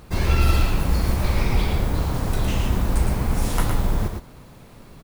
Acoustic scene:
park